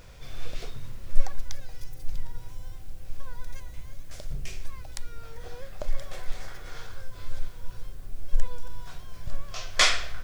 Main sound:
mosquito